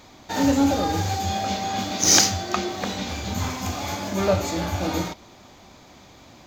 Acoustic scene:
restaurant